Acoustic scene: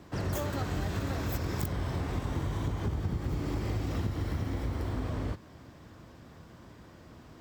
street